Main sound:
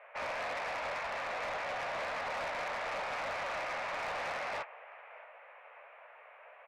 fan